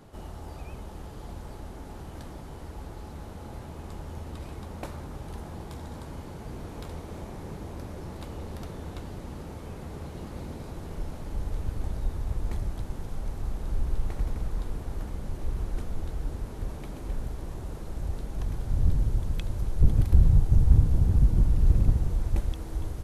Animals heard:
Red-winged Blackbird, Tufted Titmouse